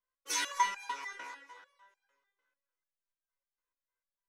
Magic Burst3
Made in Audacity using some wood breaking, and partially my voice, added delay, and added partial reverb.
spell, magic, sparkle